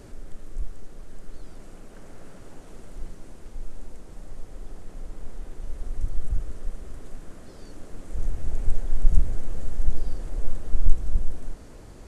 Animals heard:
Hawaii Amakihi